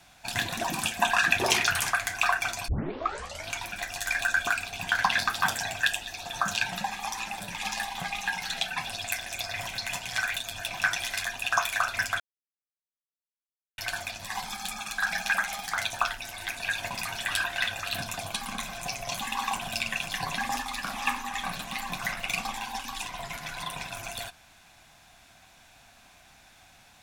Water gurgling in the bath overflow hole. Full version.